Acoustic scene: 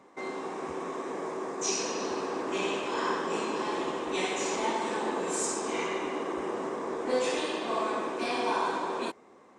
subway station